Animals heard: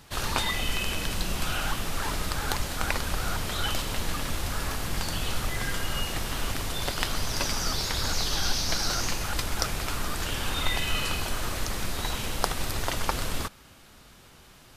Black-throated Blue Warbler, Chestnut-sided Warbler, Unknown, Wood Thrush